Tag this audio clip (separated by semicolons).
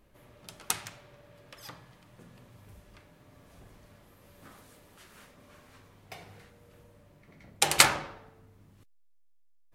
Close; Door; Open